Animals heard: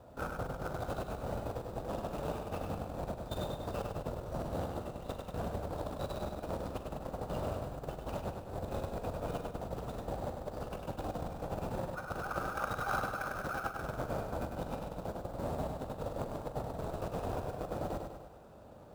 American Crow, Eastern Wood pewee, Red-eyed Vireo, Tufted Titmouse